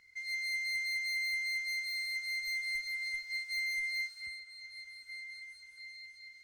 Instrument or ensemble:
harmonica-hohner-special